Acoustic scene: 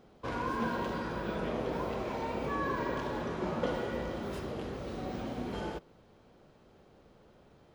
cafe